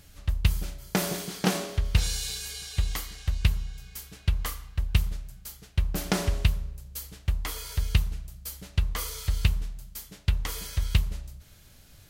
Song5 DRUMS Fa 3:4 120bpms
HearHear, rythm, 120, beat, Fa, bpm